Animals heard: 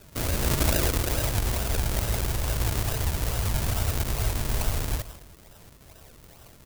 Gray Catbird